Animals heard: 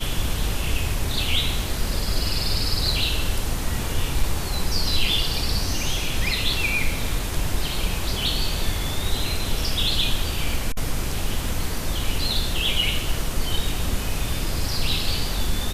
Black-throated Blue Warbler, Eastern Wood pewee, Pine Warbler, Red-eyed Vireo, Rose-breasted Grosbeak, Wood Thrush